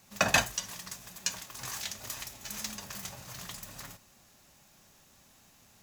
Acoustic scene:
kitchen